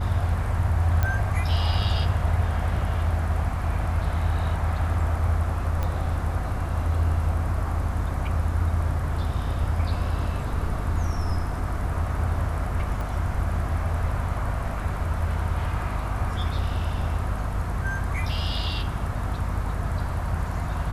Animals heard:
Red-winged Blackbird